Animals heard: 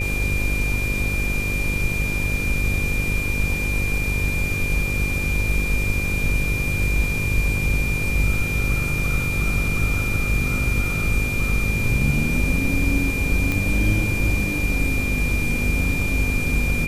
American Crow